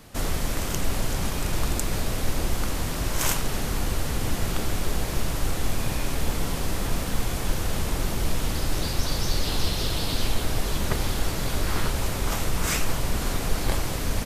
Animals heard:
Northern Waterthrush